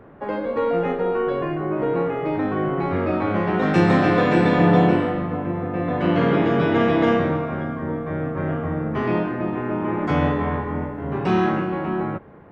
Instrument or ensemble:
solo piano